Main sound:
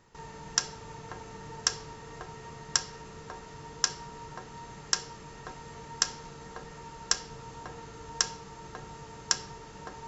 valve